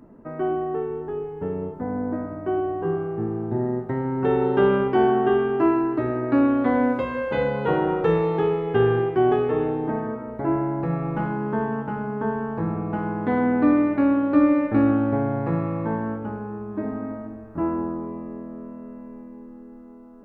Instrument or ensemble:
solo piano